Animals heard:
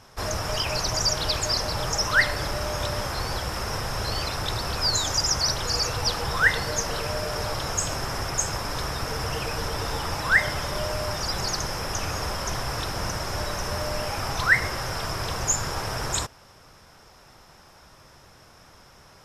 African Goshawk, Slate-colored Boubou